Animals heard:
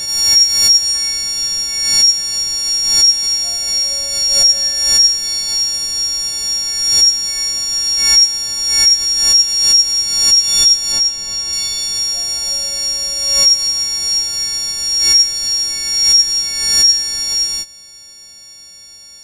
Amazonian Motmot, Black-capped Becard, Gray Antbird, Hauxwell's Thrush, Plumbeous Pigeon, Purple-throated Fruitcrow, Screaming Piha, Yellow-margined Flycatcher, unidentified bird